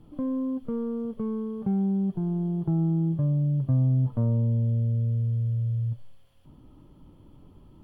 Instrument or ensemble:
electric guitar